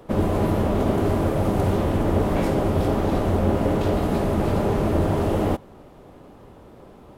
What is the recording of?
170715 StLFerry Galley 0530 F
Early morning in the galley of a Baltic Sea car ferry bound from Rostock/Germany to Trelleborg/Sweden. It is 5.30, the ship is approaching it's destination harbor. Few people are around, making small, early morning noises virtually drowned out by the hum of the diesels.
Recorded with a Zoom H2N. These are the FRONT channels of a 4ch surround recording. Mics set to 90° dispersion.
people, field-recording, galley, cruise, ferry, ship, drone, Baltic, large, surround, interior, maritime, ocean